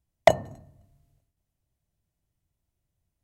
stone on stone impact3
stone falls / beaten on stone
stone, strike